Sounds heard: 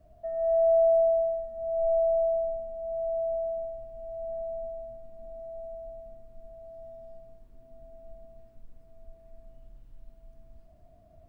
chink and clink, glass